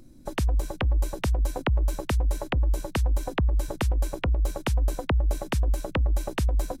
Trance beat with deep bassline
This is a short loop with a deep bassline and a good psy trance kick.
bass, bassline, beat, club, dance, deep, drum, electro, electronic, hard, house, kick, loop, progressive, psy, rave, techno, trance